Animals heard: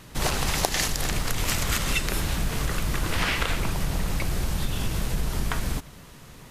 Red-eyed Vireo